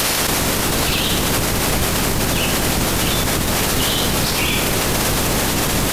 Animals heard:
Red-eyed Vireo